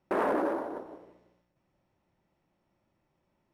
jfk taps IR
Some processed to stereo artificially. JFK assassination related audio sources.
historical, impulse, response, vintage